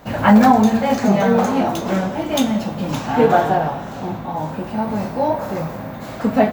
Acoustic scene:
elevator